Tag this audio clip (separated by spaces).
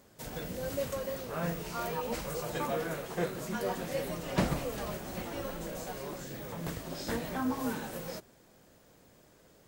voices ambiance field-recording lounge airport